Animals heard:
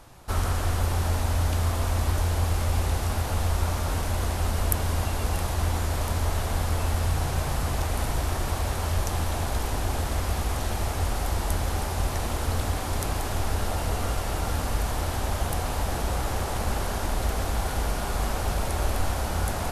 Canada Goose